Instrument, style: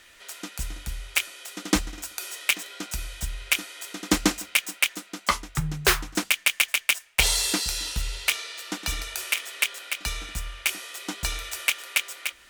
drum kit, latin